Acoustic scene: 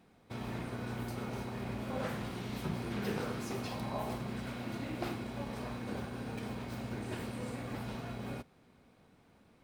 crowded indoor